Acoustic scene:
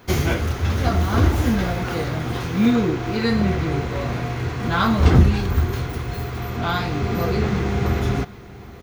subway